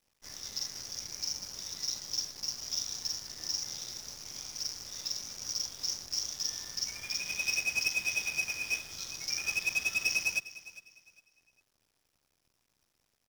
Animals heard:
Collared Trogon, Gray Antbird, Hauxwell's Thrush, Little Tinamou, Purple-throated Fruitcrow